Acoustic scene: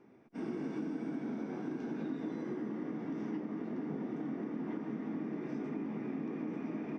subway